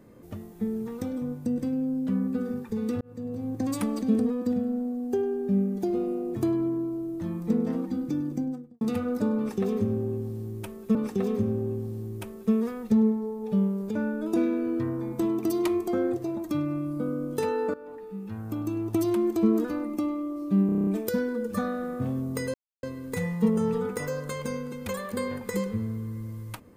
melancholy melody 11-9-21
It's a melancholy melody.
F G Am with improvisation on top.